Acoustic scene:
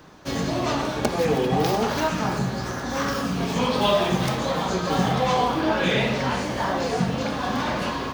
cafe